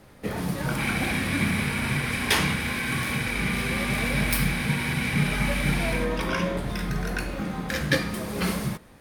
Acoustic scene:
cafe